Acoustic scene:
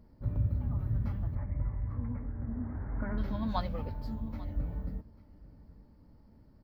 car